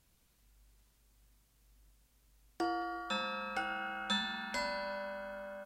bells from small churches? Could be, but ain't. They are galvanized brackets for vertical mounts of wooden poles, while the other end is for be cured in concrete.